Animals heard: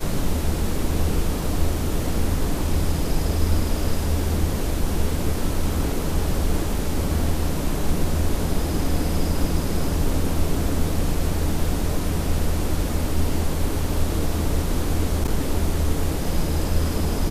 Dark-eyed Junco